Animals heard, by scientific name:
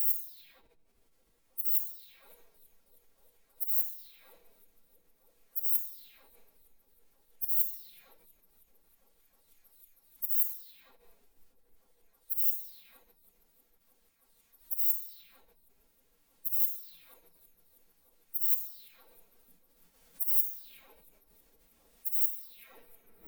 Ephippiger ephippiger